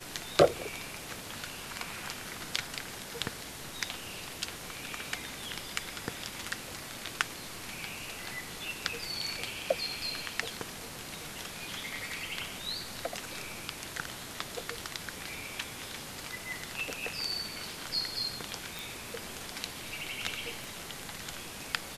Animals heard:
Apapane, Omao